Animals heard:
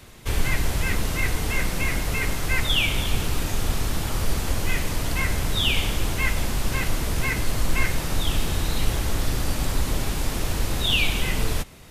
Veery, White-breasted Nuthatch